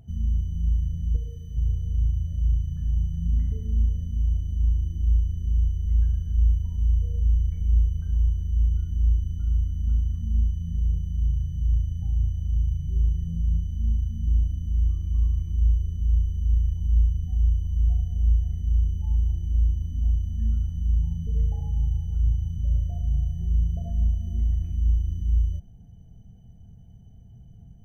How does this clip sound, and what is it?
Dark Background Cave 1
A dark ambient background sfx sound creating a mysterious feeling for your game. Perfect for cave, dungeon, industrial, etc.
Looping seamless (with short fades).